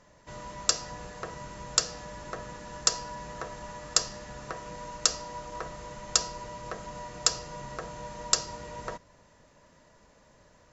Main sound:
valve